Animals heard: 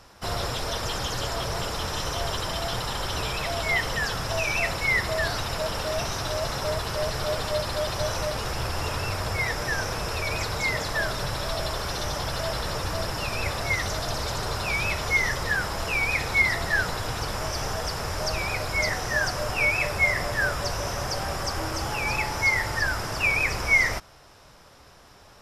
Emerald-spotted Wood-Dove, Northern Brownbul